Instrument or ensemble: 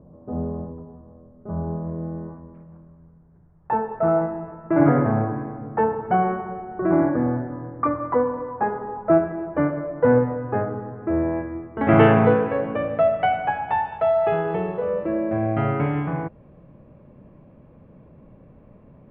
solo piano